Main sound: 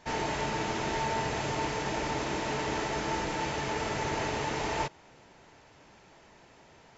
fan